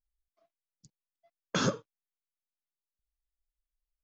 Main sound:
cough